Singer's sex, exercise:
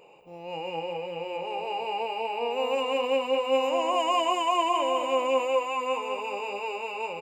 male, arpeggios